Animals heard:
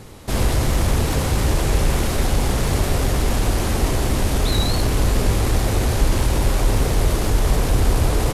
Eastern Wood-Pewee